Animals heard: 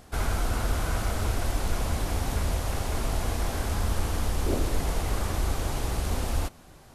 American Crow